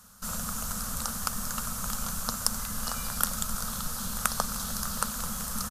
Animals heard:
Ovenbird, Wood Thrush